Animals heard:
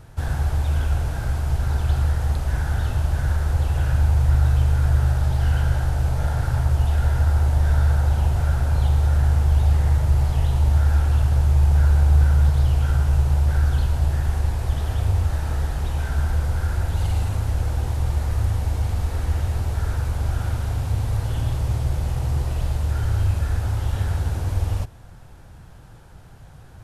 American Crow